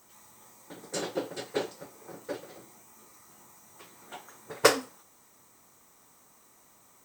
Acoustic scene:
kitchen